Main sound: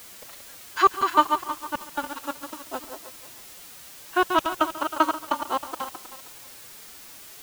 laughter